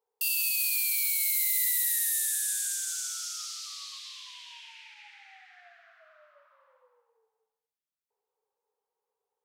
Noisy Neighbour 1
rising, sound-effect, riser, sweeper, sweep, sweeping, effect, fx